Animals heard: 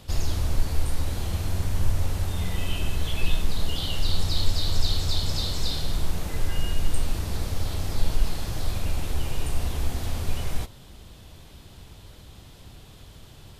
Chestnut-sided Warbler, Ovenbird, Scarlet Tanager, Wood Thrush